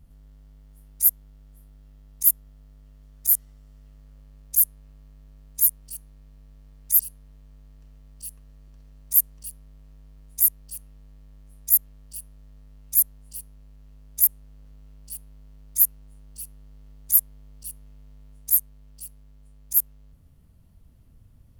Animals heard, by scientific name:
Eupholidoptera uvarovi